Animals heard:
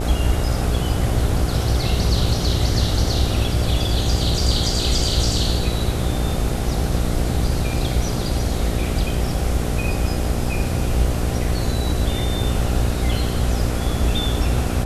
Black-capped Chickadee, Gray Catbird, Ovenbird